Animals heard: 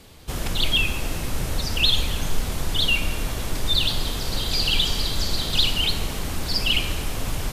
Eastern Wood pewee, Ovenbird, Red-eyed Vireo